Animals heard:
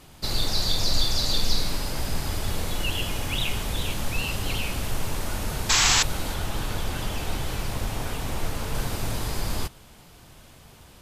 Ovenbird, Pine Warbler, Scarlet Tanager